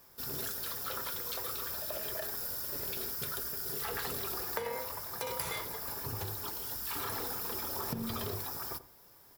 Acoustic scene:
kitchen